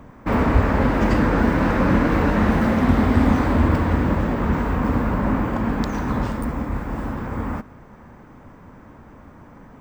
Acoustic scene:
residential area